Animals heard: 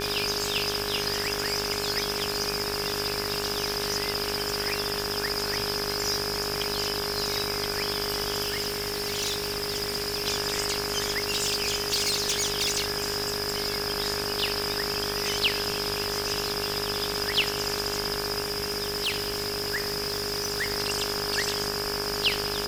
Black-backed Puffback